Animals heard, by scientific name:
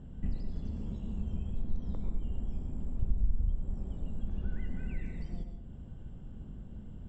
Pteronemobius heydenii